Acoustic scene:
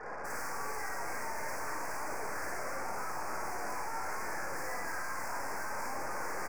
restaurant